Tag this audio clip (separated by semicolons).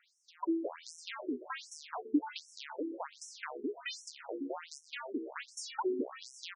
music; samples; sounds; digital; loops; 8-bit; hit